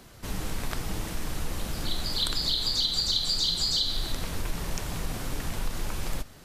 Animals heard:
Ovenbird